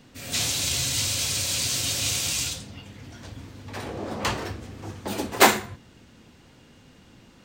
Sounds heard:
cutlery dishes, running water, wardrobe drawer open close